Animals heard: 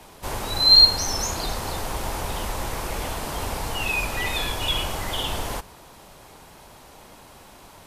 Black-headed Grosbeak, Hermit Thrush